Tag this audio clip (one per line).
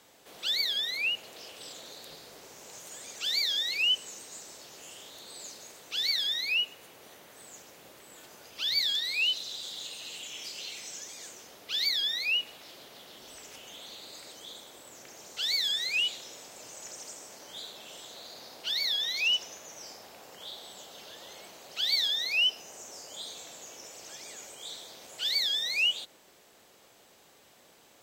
insects
pine-forest